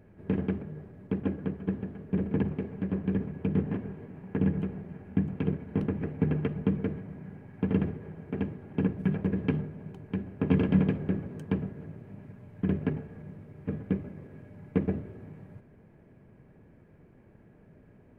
Recording of fireworks, which can be used as the base for creating a gunfire, mortar, explosion sound effect.
firecrackers, years, bomb, new, mortar, explosion, fireworks